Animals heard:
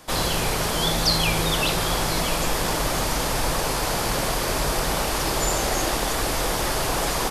Rufous-breasted Wren